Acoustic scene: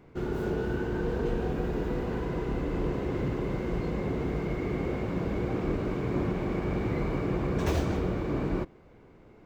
subway